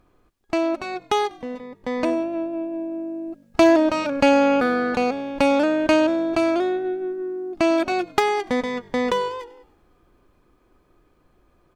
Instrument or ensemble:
acoustic guitar